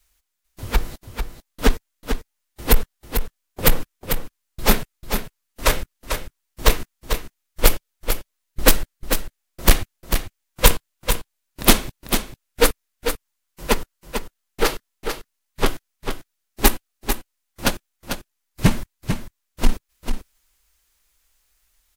swishes with feather
I batted a feather of a crow and recorded it via computer with the microphone Samsong C01U and Ableton Live.
There are more windy swooshes and swishes with high pitched bits in them.
Sadly mono.
floth, c01u, air, swish, swosh, wind, flooth, feather, wosh, swoosh